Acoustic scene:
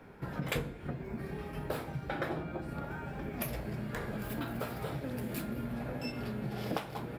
cafe